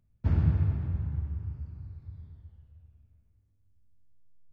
SRS Cinematic Hit
Hit, FX, Trailer, Cinematic, Knife, Impact, Bottle